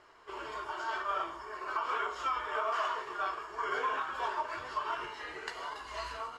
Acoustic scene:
crowded indoor